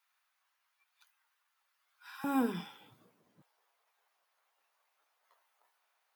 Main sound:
sigh